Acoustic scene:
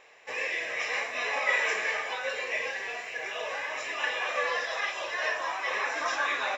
crowded indoor